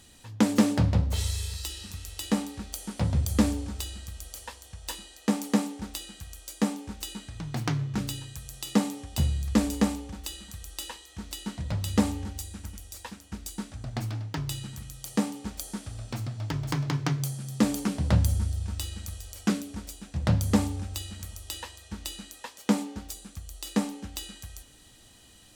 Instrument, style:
drum kit, latin